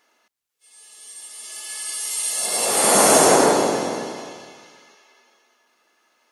Long Flashback Transition
A short, whooshy sound for use during a cinematic transition to a flashback or something. I made it for my short film and it was very useful, so I thought I'd share for free.
adobe-audition, cymbal, effect, fade, flashback, free, transition, whoosh, woosh